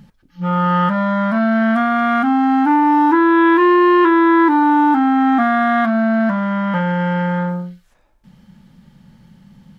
Clarinet - F major
Part of the Good-sounds dataset of monophonic instrumental sounds.
instrument::clarinet
note::F
good-sounds-id::7649
mode::major
Fmajor, clarinet, good-sounds, neumann-U87, scale